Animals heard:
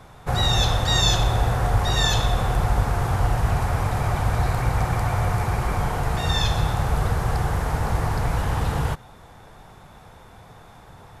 Blue Jay